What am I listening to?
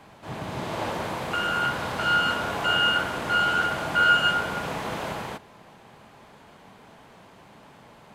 Back Up BEEP Only
Construction truck backing up -beeps only
Recorded with a Tascam DR-07 MKII
up, horn, beep, sound, loud, short, trucks, construction, back, diesel, reverse, dirt, beeps, truck